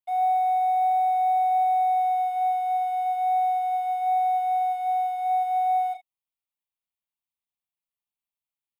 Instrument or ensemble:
ocarina